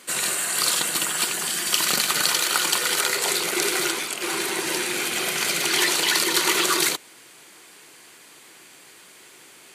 small sink slowly turning on, running for a bit, and slowly being shut off.
bathroom, drain, drip, faucet, foley, kitchen, pour, sink, water